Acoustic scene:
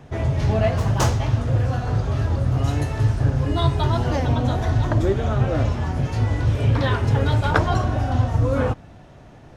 restaurant